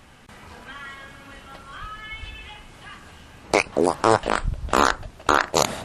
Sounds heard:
fart